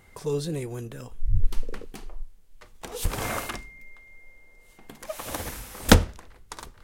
Recorded with a condenser mic, opening and closing a window
window, close